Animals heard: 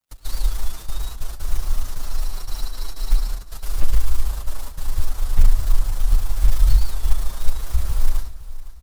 Eastern Wood pewee, Pine Warbler